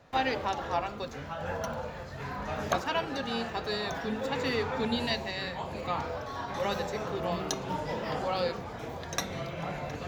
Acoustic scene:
crowded indoor